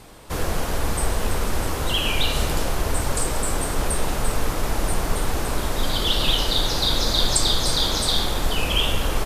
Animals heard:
Eastern Chipmunk, Ovenbird, Red-eyed Vireo